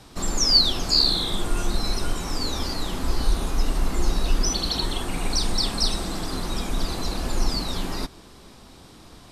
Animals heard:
Rufous-collared Sparrow